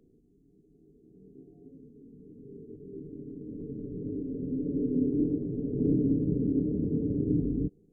weird ambient
Another version of my starship sound. Sounds like something you could hear on another planet.
wind, sci-fi, weird, ambient, alien